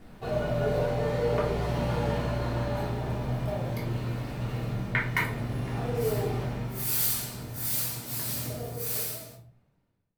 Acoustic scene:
restaurant